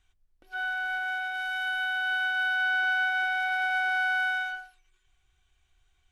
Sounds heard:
wind instrument and woodwind instrument, musical instrument, music